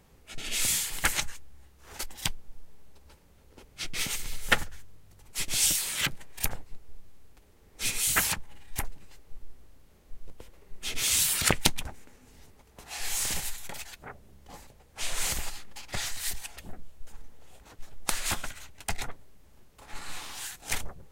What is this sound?
Flipping through pages 2. Recorded with Behringer C4 and Focusrite Scarlett 2i2.